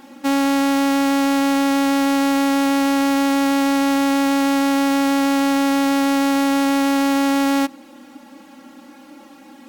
Transistor Organ Violin - C#4
Sample of an old combo organ set to its "Violin" setting.
Recorded with a DI-Box and a RME Babyface using Cubase.
Have fun!
70s, analog, analogue, combo-organ, electric-organ, electronic-organ, raw, sample, string-emulation, strings, transistor-organ, vibrato, vintage